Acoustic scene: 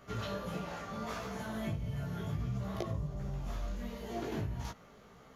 cafe